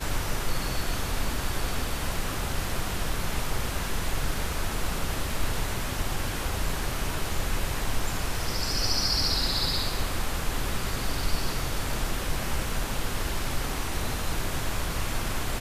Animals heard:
Black-throated Green Warbler, Dark-eyed Junco, Pine Warbler